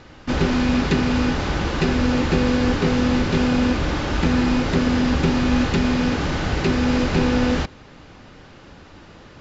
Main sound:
slide rail